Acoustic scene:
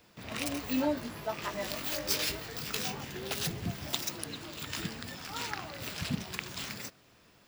park